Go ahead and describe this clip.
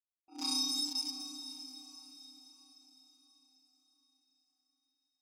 Shimmer sound created by synth